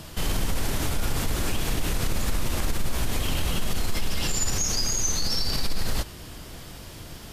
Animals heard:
Black-throated Blue Warbler, Brown Creeper, Red-eyed Vireo